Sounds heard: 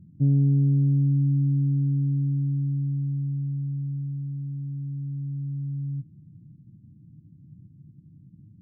bass guitar, guitar, plucked string instrument, musical instrument, music